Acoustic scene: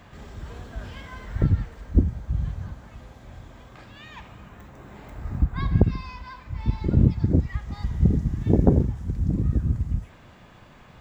park